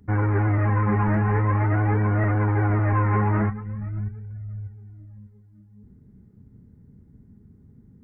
THE REAL VIRUS 12 - FUZZBAZZPHLANGE -G#2
This is a fuzzy bass sound with some flanging. All done on my Virus TI. Sequencing done within Cubase 5, audio editing within Wavelab 6.
lead, flange, multisample, bass